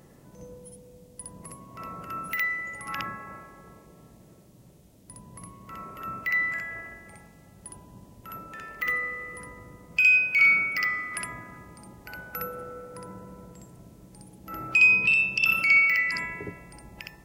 music coming from a baby toy, can be used for creepy or noncreepy purposes.
babies, baby, bell, box, children, childrens, creepy, jack, jingle, lullaby, music, music-box, musicbox, scary, toy, tune